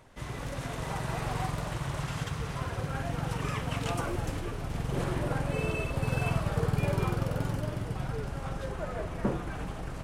bus station street Haiti light crowd ext motorcycles pass2
bus station street Haiti light crowd ext motorcycles pass
bus, crowd, Haiti, light, station, street